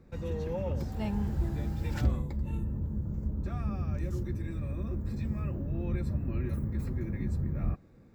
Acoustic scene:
car